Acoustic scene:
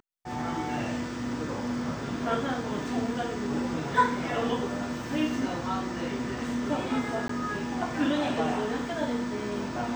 cafe